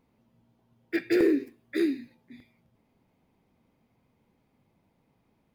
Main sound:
throat clearing